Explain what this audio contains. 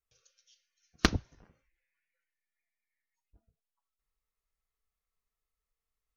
Great Punch #2
This is a Really Awesome Punch sound effect, use it baby! Also look up "Punch Hard" Which is a great punch sound effect I made that is arguably better!
Great, Brutal, Punch, Hard